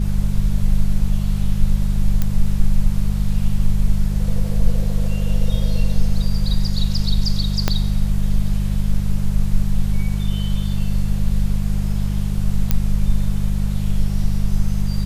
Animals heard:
Black-throated Green Warbler, Hermit Thrush, Ovenbird, Red-eyed Vireo